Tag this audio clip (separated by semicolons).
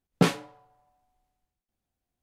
drum; percussion; drums; drumstick; hit; hits; snare